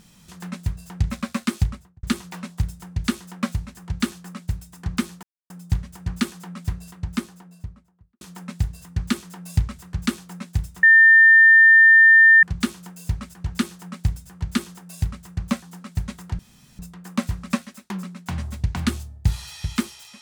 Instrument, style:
drum kit, rock